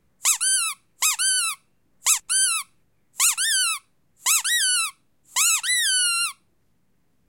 squeak-toy-squeeze full01
A rubber squeaky toy being squeezed. Recorded with a Zoom H4n portable recorder.
squeezy, squeak, toy, squishy, squeeze, squeaky